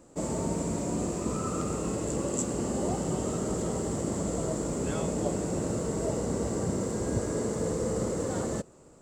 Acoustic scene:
subway